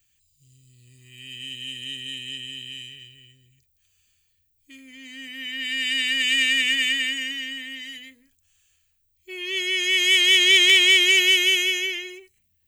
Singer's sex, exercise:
male, long tones